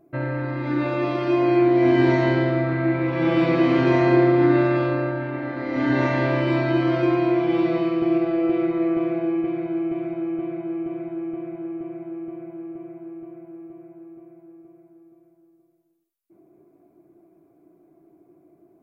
PianoAbstract02 reverseComposition ubik
I didn't know what to call this sample.. so I just called it what it was. This started out as a piano score I wrote earlier today.. and I really liked the melody and wanted to use it in a song so I rendered out a variation of it with alot of effects and bits and pieces of itself reversed and arranged in my own strange way for TheFreeSoundProject, lol.
delay, echo, effect, experimental, fx, melody, piano, processed, reverb, reversed, reversed-piano, soundeffect, synth, synthesizer, weird